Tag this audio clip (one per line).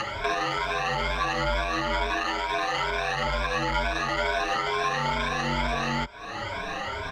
noise
stretch
time